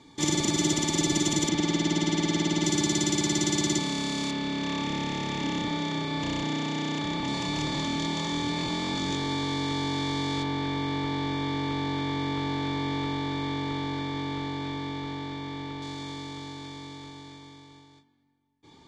Guitar loop large DJ
electronic, electro, house, Guitar, loop, Acoustic, psyco